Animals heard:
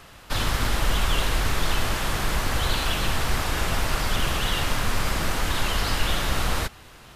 Red-eyed Vireo